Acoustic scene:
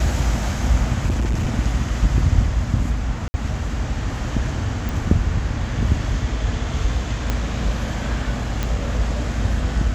street